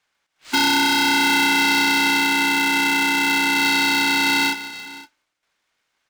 Guitar Pitch Pipe, D4
Raw audio of a single note from a guitar pitch pipe. Some of the notes have been re-pitched in order to complete a full 2 octaves of samples.
An example of how you might credit is by putting this in the description/credits:
The sound was recorded using a "H1 Zoom V2 recorder" on 17th September 2016.
D, guitar, pipe, pitch, 4, sampler, instrument